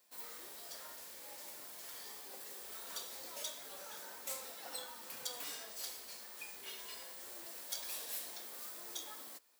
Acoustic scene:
restaurant